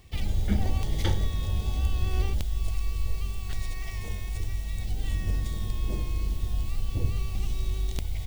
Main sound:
mosquito